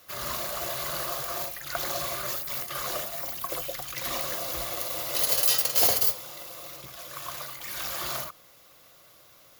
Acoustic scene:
kitchen